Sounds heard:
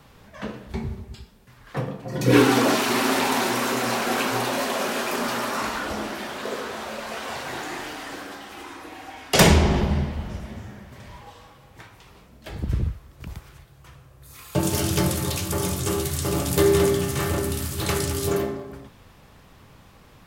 door open close, running water, toilet flushing